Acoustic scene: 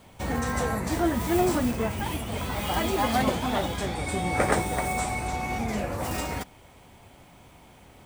crowded indoor